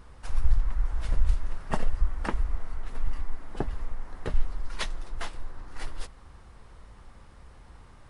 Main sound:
footsteps